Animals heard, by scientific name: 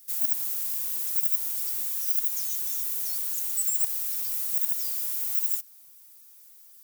Poecilimon chopardi